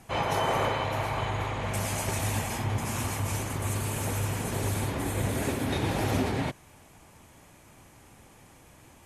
the start sound of an Engine of the 218-Diesel Train.
i recorded it with the sony mz710 Mini disk recorder and the sony ecm907 microphone.
recorded by "Tonstudio Das-Ohr"